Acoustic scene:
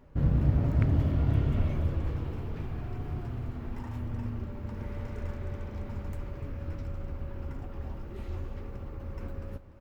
bus